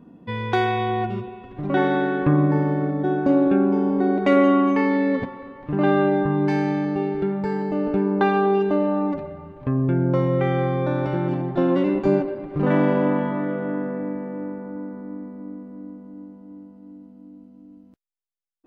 This is electroguitar composition, etude, where i played light open-chords. Record in Cubase, through "presonus inspire 1394", whith using reverb (Electro-Harmonix holy grail plus)guitar pedal. Melodical.
Chords, clean, echo, electric-guitar, electroguitar, Etude, experimental, melodic, melodical, music, reverb, reverberation, sample, song